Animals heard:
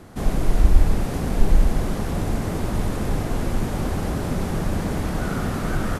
American Crow